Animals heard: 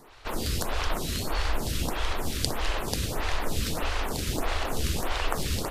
Eastern Wood pewee